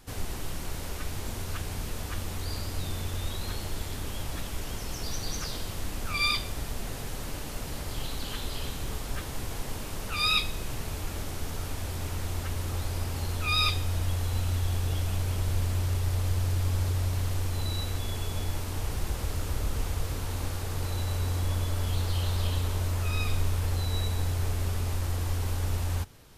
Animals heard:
Black-capped Chickadee, Blue Jay, Chestnut-sided Warbler, Eastern Wood pewee, Mourning Warbler